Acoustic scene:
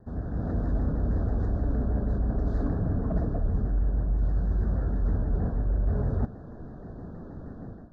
bus